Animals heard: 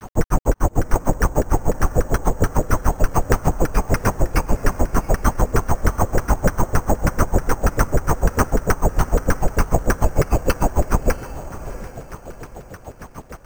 American Robin, Blue-headed Vireo